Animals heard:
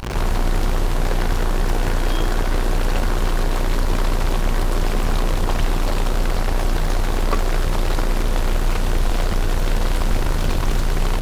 Hermit Thrush